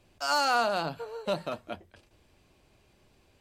Male Screaming (Effort)